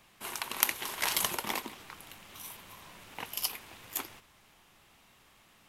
Opening a bag of potato chips and eating them